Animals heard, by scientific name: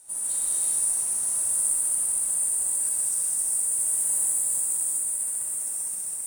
Tettigonia viridissima